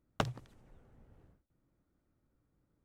soccer stomp 02
stomping on a ball with your foot
stomp, ball, football, soccer